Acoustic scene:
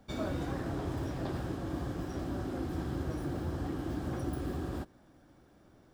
subway